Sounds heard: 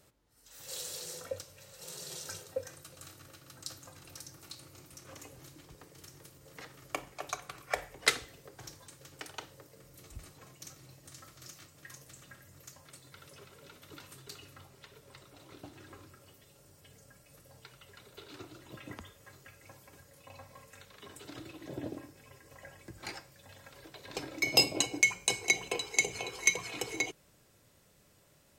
coffee machine, cutlery dishes, running water